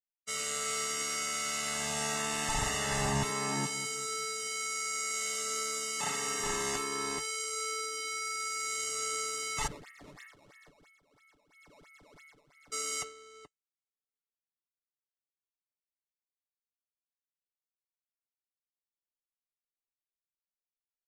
guitar screech
another feedback sound that i made on purpose
screech, palm, guitar, 80s, school, old, rhodes